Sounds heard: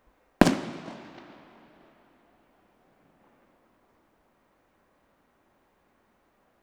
fireworks, explosion